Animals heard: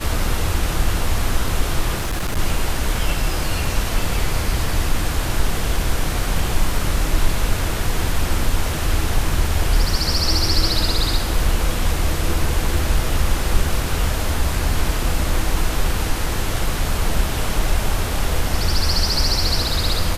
American Robin, Black-throated Green Warbler, Pine Warbler